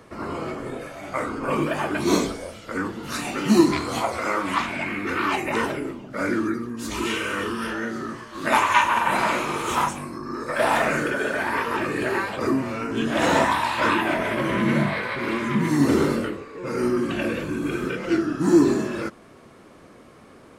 Zombie Group 3B
Multiple people pretending to be zombies, uneffected.
zombie, snarl, voice, horror, monster, group, solo, roar, dead-season, undead, ensemble